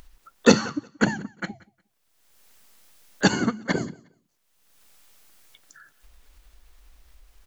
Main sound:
cough